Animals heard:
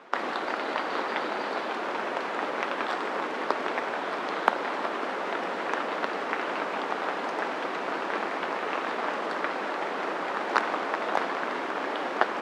Ovenbird